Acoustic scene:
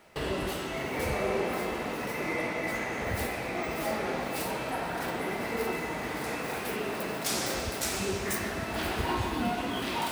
subway station